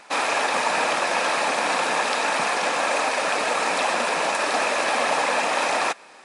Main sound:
stream or river